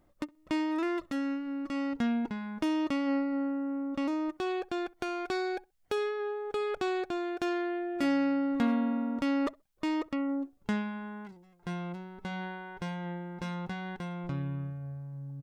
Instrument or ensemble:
acoustic guitar